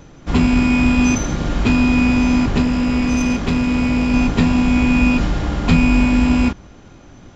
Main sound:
slide rail